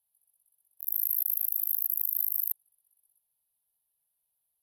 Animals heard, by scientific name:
Tettigonia longispina